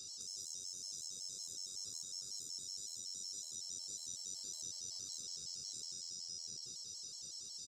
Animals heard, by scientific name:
Megatibicen dealbatus